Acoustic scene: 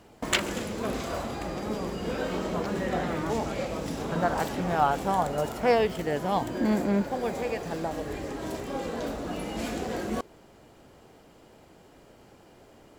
crowded indoor